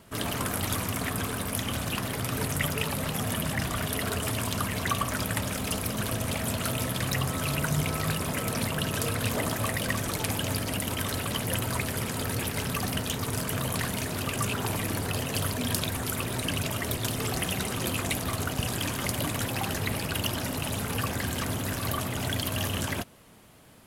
A small artificial lake at my uncle's backyard. Recorded with a Zoom H4n portable recorder.